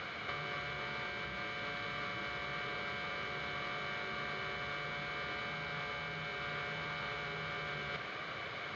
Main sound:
pump